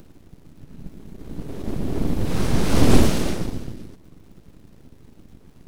meteor fly-by 1
Microphone Used: Tascam DR07-MKII
DAW Used: Audacity & Reaper
Objects Used: Used breathing gently into microphone alongside a few whistles with the rustle of tin foil, paper and cling film and brown noise. Pitch slide was added alongside an envelope to create the fly-over effect.
flyby, meteor, Fly-by, woosh, fire, falling